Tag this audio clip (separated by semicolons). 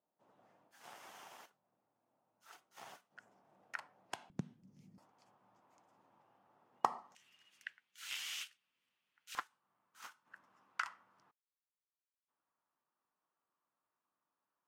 Spray; OWI; Deodorant